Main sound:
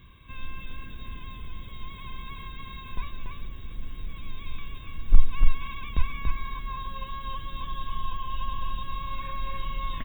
mosquito